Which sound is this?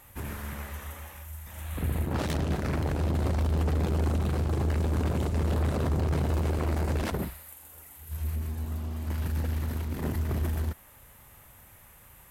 This is a very large fan with metal blades, recording at various places, both close to the blades and close to the actual motor.
air, ambience, ambient, atmosphere, background, background-sound, blow, blowing, fan, general-noise, howling, motor, noise, vent, wind, windy